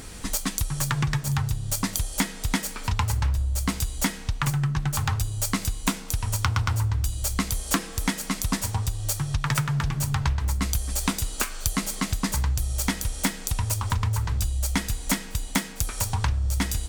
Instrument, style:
drum kit, latin